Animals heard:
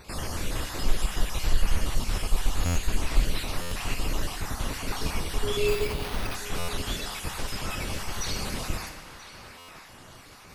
Black-headed Saltator, Brown Jay, White-tipped Dove